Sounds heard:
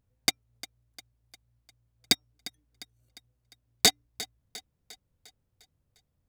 tap, glass